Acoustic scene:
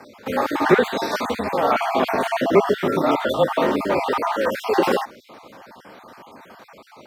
crowded indoor